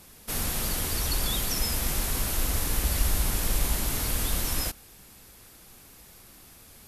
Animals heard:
Yellow-fronted Canary